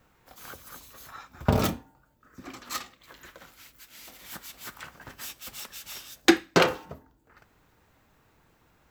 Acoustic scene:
kitchen